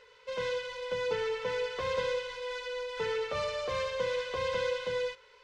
two worlds away
This is a love song i made for my Girl Friend a few months back, i also have a worded version, but i will only be uploading the instrumental. This song was composed entirely by me, and played entirely by me.